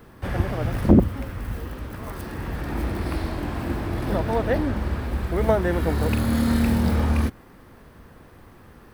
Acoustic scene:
street